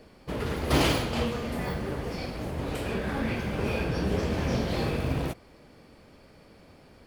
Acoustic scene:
subway station